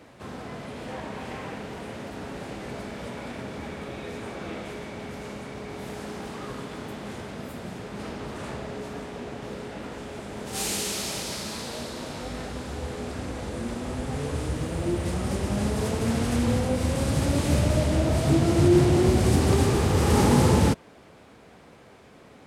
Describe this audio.
Walla from a Medellin's metro station in a calm day Stereo. Recorded with Zoom H3-VR.